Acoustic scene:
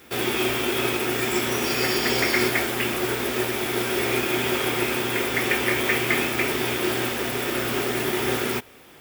park